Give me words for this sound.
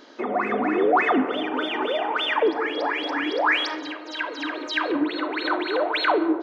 harmonic madness
Weird harmonic spacey loop made with Korg Triton
space, harmonic, weird, discordance, synth, signals